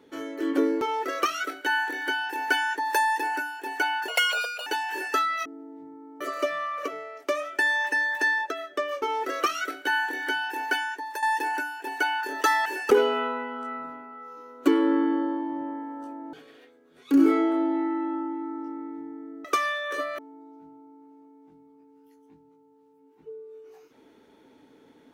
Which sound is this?
Sketch of a Seafaring Influenced Mandolin. I'll help promote if you send a link.
cape, chanty, coastal, cod, folk, mandolin, sea, shanty, sketch, whaling